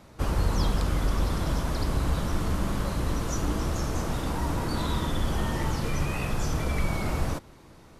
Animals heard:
Streak-headed Woodcreeper